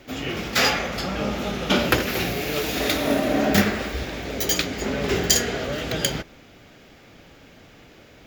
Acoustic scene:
restaurant